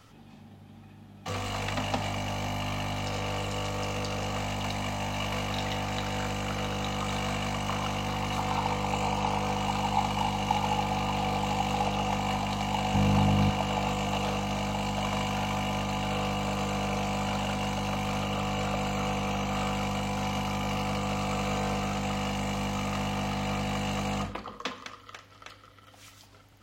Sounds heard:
coffee machine